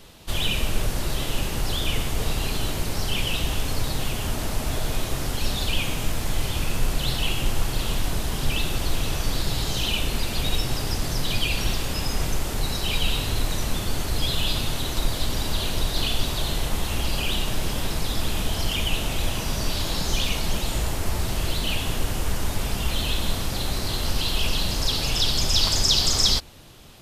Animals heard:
Chestnut-sided Warbler, Mourning Warbler, Ovenbird, Red-eyed Vireo, Winter Wren